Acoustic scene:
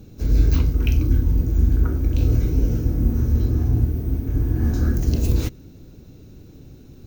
elevator